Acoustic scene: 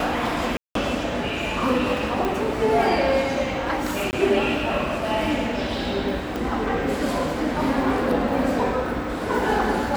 subway station